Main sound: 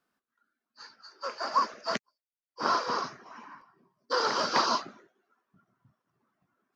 sniff